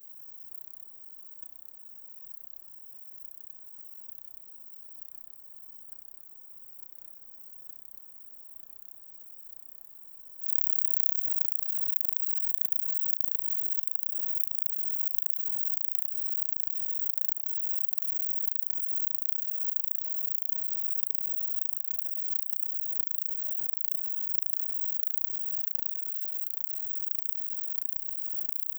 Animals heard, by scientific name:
Metrioptera prenjica